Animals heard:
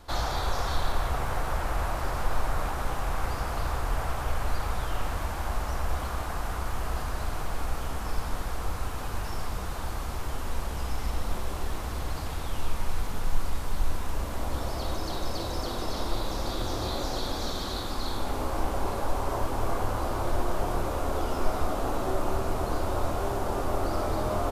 Ovenbird, Red-eyed Vireo